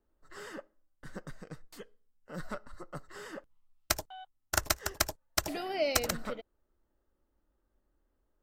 ATM-cry
someone's bank account is empty...
ATM, clicks, cry